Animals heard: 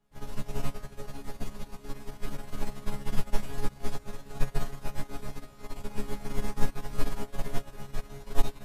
Winter Wren